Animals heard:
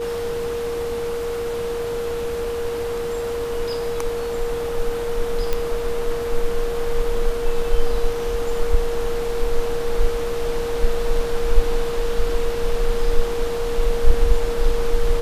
Black-throated Blue Warbler, Hairy Woodpecker